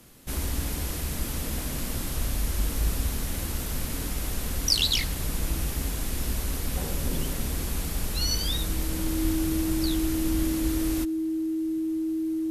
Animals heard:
Eurasian Skylark, Hawaii Amakihi